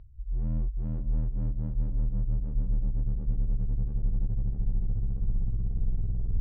Sound effect or weird sub bass wobble down loop. 4 bars in length at 140 bpm
I used audacity to generate two tones both 41.2 or E (e1). On one I applied a sliding pitch shift. For some reason this creates a nice wobble.
I adjusted the gain to +6 decibal in this particular sample, with these low frequencies this makes the sine wave sound more like a tone, rather than the rumble or low throb you get at 0.